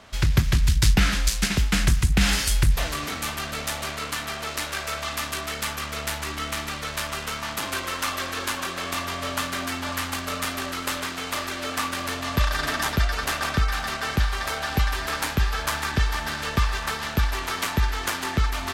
cyberpunk heist
Fast paced music part of a series of concept track series called "bad sector" sci-fi
bass, cyberpunk, digital, eguitar, electronic, fast, game, heist, music, noise, payday, sub, synth